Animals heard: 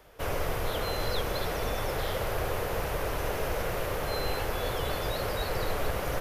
Green-tailed Towhee, Mountain Chickadee